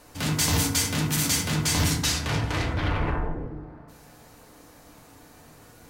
Several breakbeats I made using sliced samples of Cyberia's breaks. Mostly cut&paste in Audacity, so I'm not sure of the bpm, but I normally ignore that anyways... Processed with overdrive, chebyshev, and various other distortionate effects, and compressed. I'm somewhat new to making drum breaks, I'm used to making loops, so tell me how I'm doing!